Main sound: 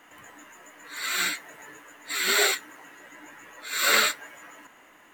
sniff